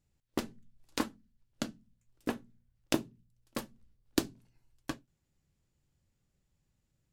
07-Pasos ascensor mujer
caminando en alfombra
caminata, pasos